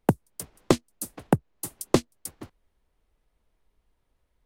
SimpleBeat97bpmVar2
This is a very basic beat which has some kind of nice groove. I left it rather dry so you can mangle it as you please.